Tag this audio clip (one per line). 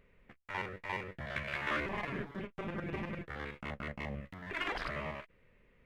electronic
glitch
loop
melody
robot